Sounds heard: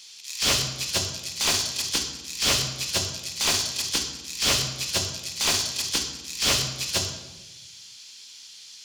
rattle (instrument), percussion, musical instrument, music